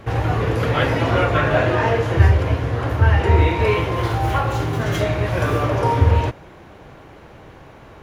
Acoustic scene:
cafe